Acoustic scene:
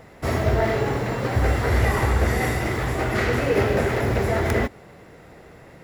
crowded indoor